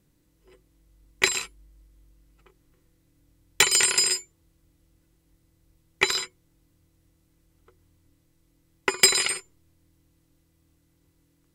spoon drop1
A teaspoon drops onto a wooden counter top. Several takes.
hit, spoon